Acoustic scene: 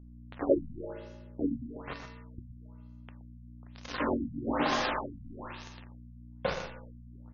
restroom